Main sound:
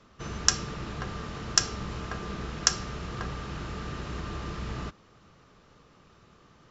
valve